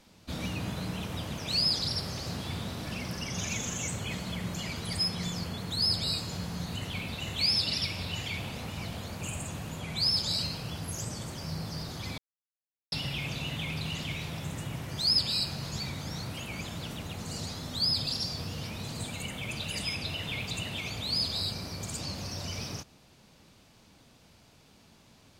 SpringEarlyMorningBirdsTWOCreekHabitatApril10th2013
This time of year is very vibrant in the woods of southern Illinois...this chorus of warblers and other similar songbirds, was recorded using my H4N recorder and the built-in microphones.
Enjoy the natural soundscape!
forest, field-recording, birds, woods